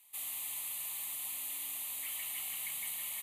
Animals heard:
Steller's Jay, Townsend's Warbler